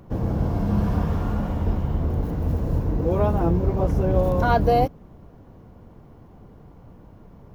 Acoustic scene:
car